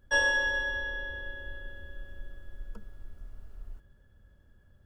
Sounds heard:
keyboard (musical), musical instrument, music